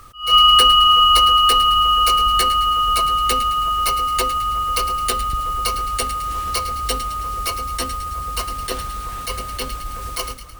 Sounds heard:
clock, mechanisms